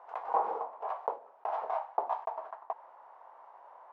asseoir chaise4
sitting down on a wood chair which squeak